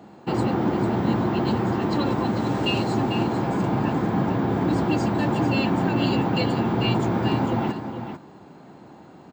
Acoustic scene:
car